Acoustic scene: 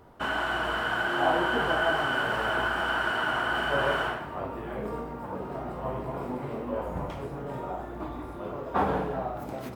cafe